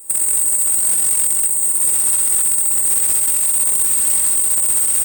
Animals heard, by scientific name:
Tettigonia viridissima